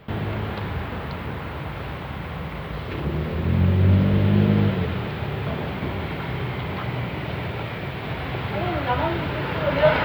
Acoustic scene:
residential area